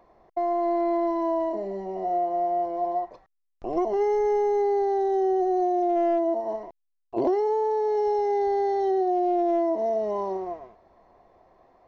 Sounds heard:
dog, domestic animals and pets, animal